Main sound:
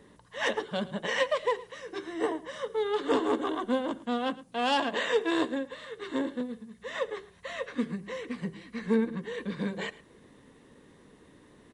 crying